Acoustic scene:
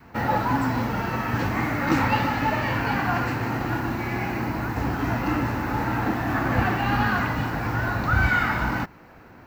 park